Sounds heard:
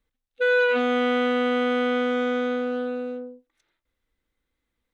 wind instrument and woodwind instrument, musical instrument, music